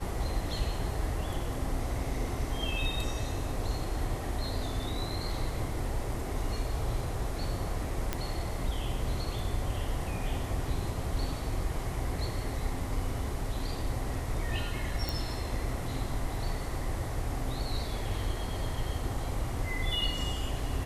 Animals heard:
American Robin, Eastern Wood-Pewee, Scarlet Tanager, Wood Thrush